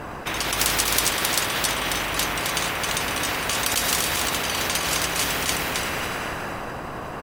Sheep bells. Sheeps grassing on field outside Lillehammer, Norway. Distant traffic.